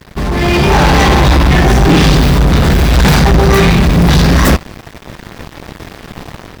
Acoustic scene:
restaurant